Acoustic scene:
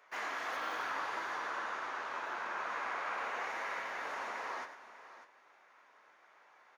street